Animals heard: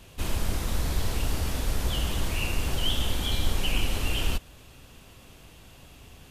Red-eyed Vireo, Scarlet Tanager